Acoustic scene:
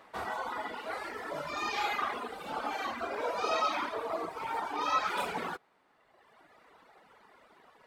crowded indoor